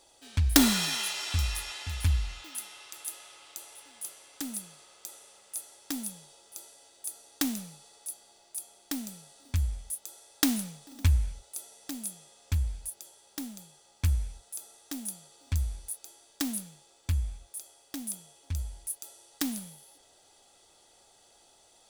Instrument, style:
drum kit, jazz